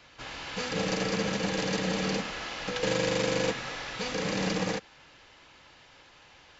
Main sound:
slide rail